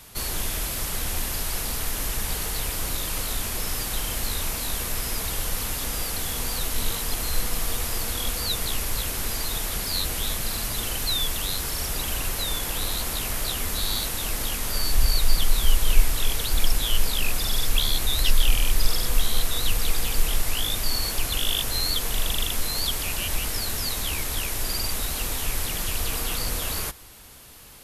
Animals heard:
Eurasian Skylark